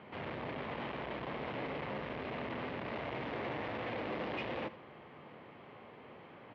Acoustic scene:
street